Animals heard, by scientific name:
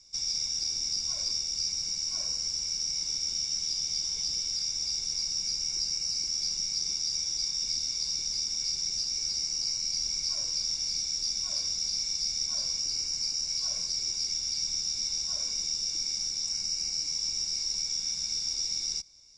Dendropsophus cruzi, Physalaemus cuvieri